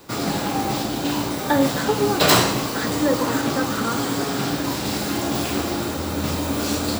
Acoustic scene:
restaurant